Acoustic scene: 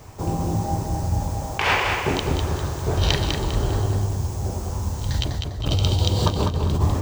elevator